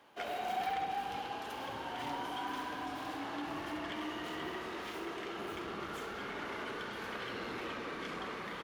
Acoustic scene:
subway station